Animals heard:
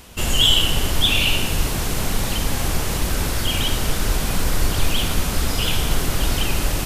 Black-and-white Warbler, Red-eyed Vireo, Scarlet Tanager